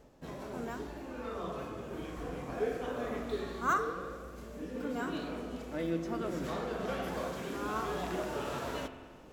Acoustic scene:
cafe